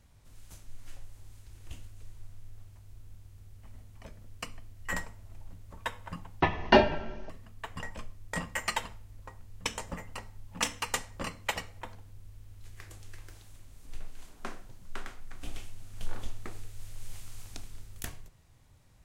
Kitchen Sounds [RAW]
This is the sound of me playing with things in the kitchen metal spoons and kitchen utilities.
drawer, mugs, glass, sounds, cups, bag, metal, spoons, jar, plastic, kitchen